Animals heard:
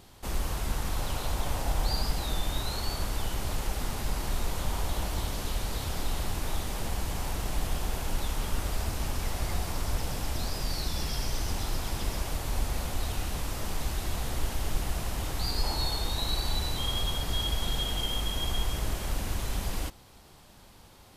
Blue-headed Vireo, Chipping Sparrow, Eastern Wood pewee, Ovenbird, White-throated Sparrow